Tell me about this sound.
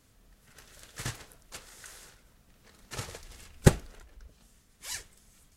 Tent packing
The sound of packing up bags and stuff into a tent, then closing it.
Zip, Tent, Camping